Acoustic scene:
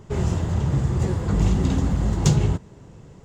bus